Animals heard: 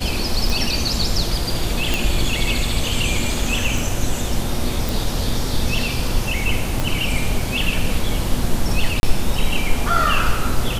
American Crow, American Robin, Black-and-white Warbler, Black-throated Blue Warbler, Chestnut-sided Warbler, Eastern Wood pewee, Hairy Woodpecker, Ovenbird, Pine Warbler